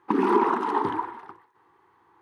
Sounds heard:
splash and splatter, liquid